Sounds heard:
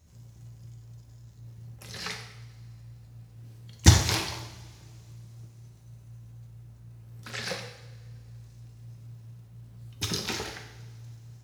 splash and splatter, liquid